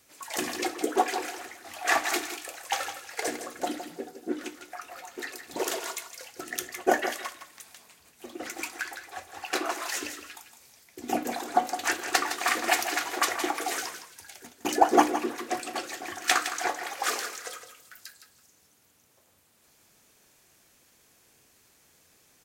This recording was made by me on Monday, October 20th, at approximately 7:30pm. It was done in my house in Montgomery County, PA, with a Rode iXY mic (the 30 pin version), attached to an iPhone 4S. The iPhone, with the mic, was placed on the sink, approximately 6 to 8 inches away from the toilet. The sound was recorded using Rode's iPhone recording software, then uploaded via their file transfer site, downloaded, and then imported to Adobe Audition CS6 being run on a Mac Book pro, and normalized.
iPhone-4s, Plunger, Bathroom, Toilet, Rode-iXY